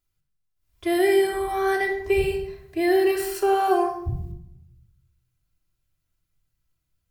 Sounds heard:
female singing, human voice, singing